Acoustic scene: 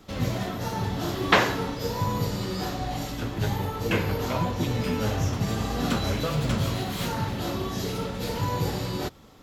crowded indoor